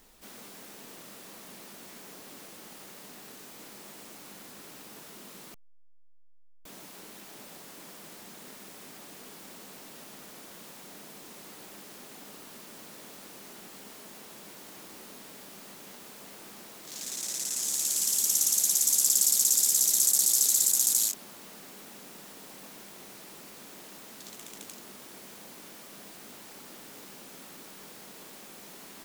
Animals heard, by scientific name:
Chorthippus biguttulus